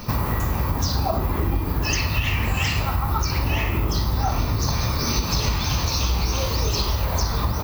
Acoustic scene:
park